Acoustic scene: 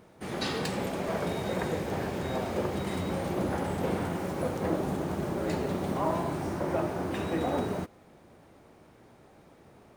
subway station